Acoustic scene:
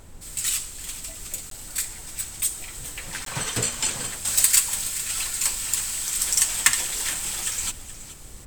kitchen